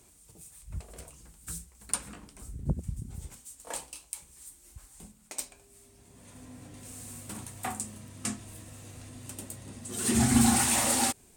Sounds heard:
door open close, footsteps, toilet flushing